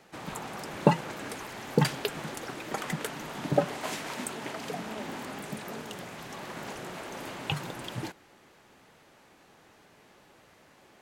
Sea (lapping)
Field-recording, Lapping, Sea, Waves